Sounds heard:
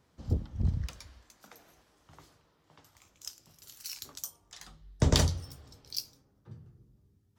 door open close, footsteps, keychain